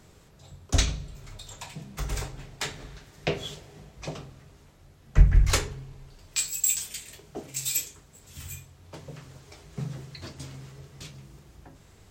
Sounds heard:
door open close, footsteps, keychain